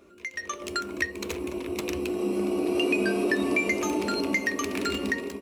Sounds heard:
keyboard typing, phone ringing, vacuum cleaner